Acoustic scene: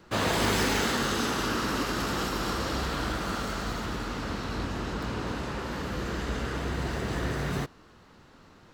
street